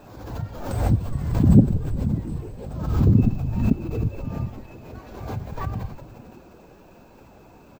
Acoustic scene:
park